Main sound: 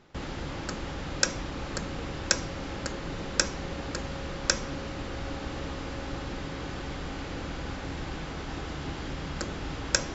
valve